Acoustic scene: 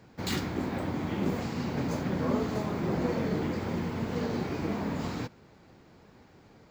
subway station